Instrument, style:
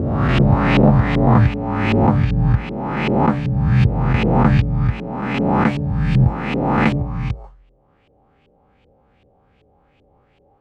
drum kit, funk